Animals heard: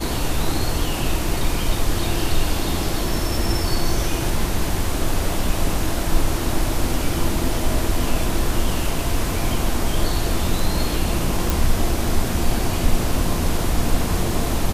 American Robin, Black-throated Green Warbler, Eastern Wood pewee, Ovenbird